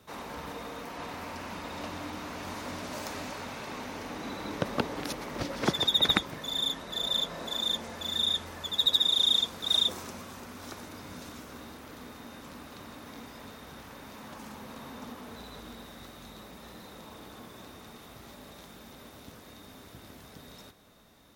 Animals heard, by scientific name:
Teleogryllus commodus